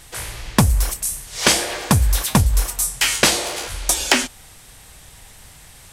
Cool Drum Loop